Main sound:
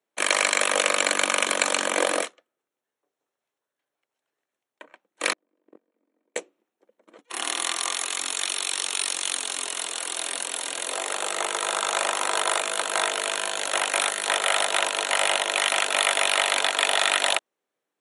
power drill